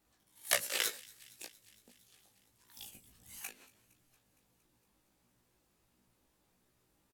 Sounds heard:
chewing and mastication